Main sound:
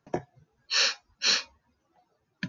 sniff